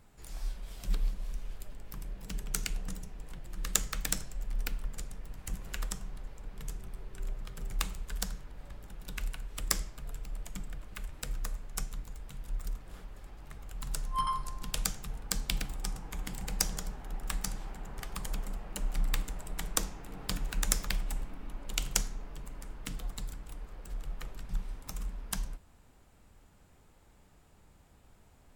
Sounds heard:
keyboard typing, phone ringing